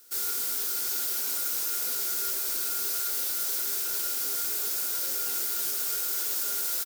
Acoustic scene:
restroom